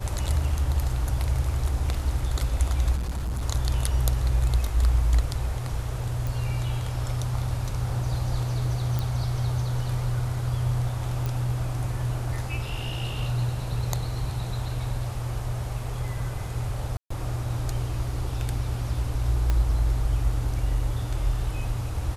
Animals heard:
Red-winged Blackbird, Swamp Sparrow, Wood Thrush